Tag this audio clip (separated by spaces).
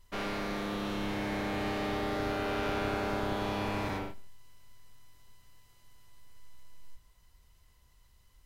glitch circuit-bent noise